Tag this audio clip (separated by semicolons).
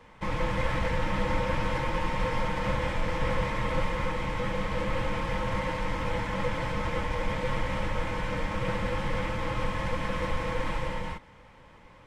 machine; indu; ambient; hum; industrial; drone; noise; background